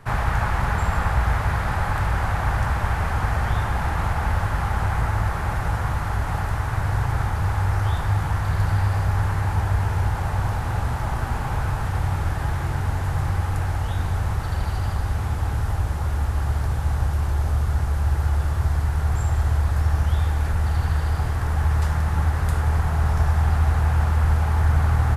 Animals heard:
Eastern Towhee, unidentified bird